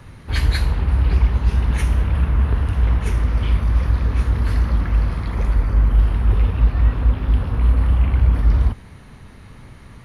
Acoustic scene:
park